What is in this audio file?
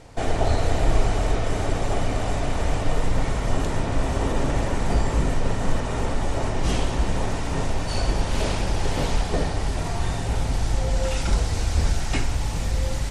recorded on a Sydney train, heading to central station. Ambient sound of train stopping, announcement made inside and outside of train, and then the sound of train leaving station.